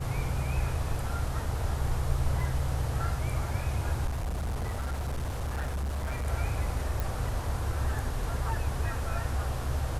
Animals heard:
Canada Goose, Tufted Titmouse